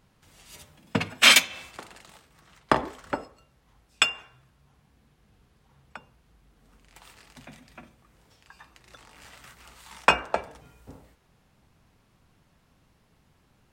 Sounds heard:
cutlery dishes